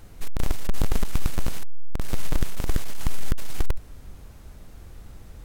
Part one out of who knows. I made this sound using an existing sound from my old tv, and a default static cut up into chunks from Audacity.